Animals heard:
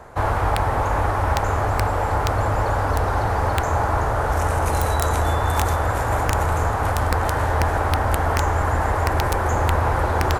Black-capped Chickadee, Northern Cardinal